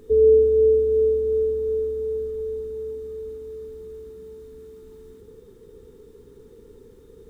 Sansula 05 A' 01 [RAW]
Nine raw and dirty samples of my lovely Hokema Sansula.
Probably used the Rode NT5 microphone.
Recorded in an untreated room..
Captured straight into NI's Maschine.
Enjoy!!!
acoustic, single-note, simple, one-shot, thumb-piano, percussion, sample-pack, tines, sampling, metal, raw, mbira, sansula, note, tine, recording, sample, kalimba